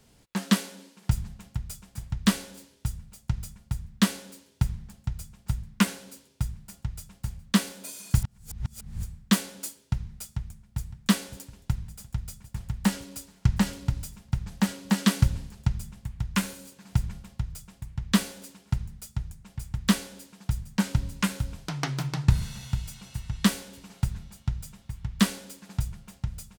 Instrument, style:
drum kit, rock